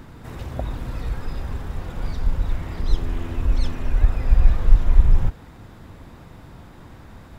city park Tel Aviv Israel
city park in Tel Aviv Israel